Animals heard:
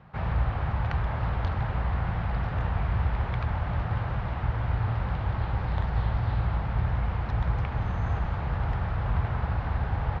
Blue-winged Warbler